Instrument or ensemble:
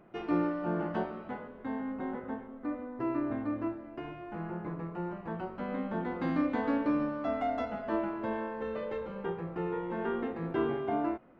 solo piano